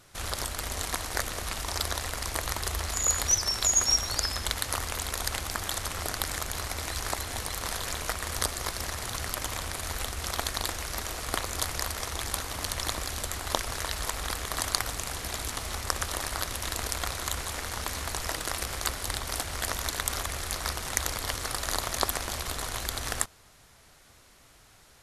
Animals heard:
Brown Creeper